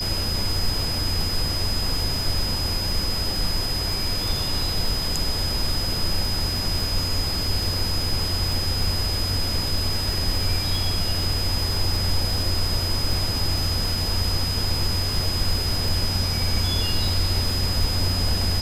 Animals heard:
Black-throated Green Warbler, Hermit Thrush